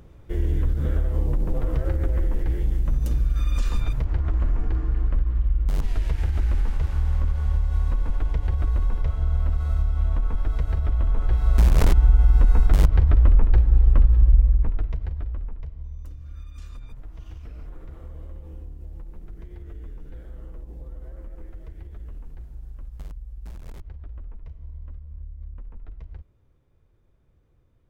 olabunny2Xcenourabigode
space, future, sounds, wave, star, SUN, radio